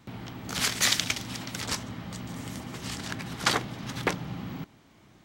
sorting through mail
crinkle, mail, shuffling-papers